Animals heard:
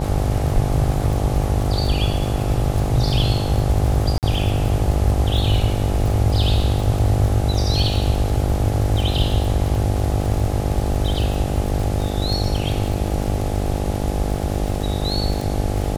Eastern Wood-Pewee, Red-eyed Vireo